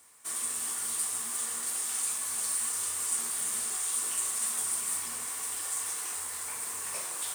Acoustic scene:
restroom